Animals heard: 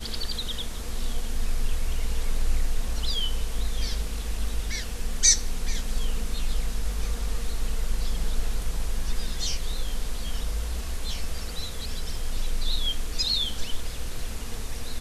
Hawaii Amakihi